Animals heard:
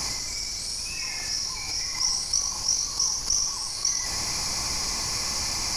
Black-tailed Trogon, Hauxwell's Thrush, Paradise Tanager, Spot-winged Antshrike